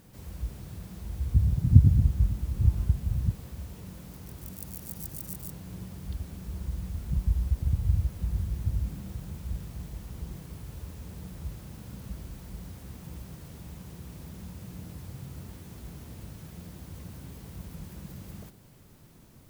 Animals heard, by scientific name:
Pseudochorthippus parallelus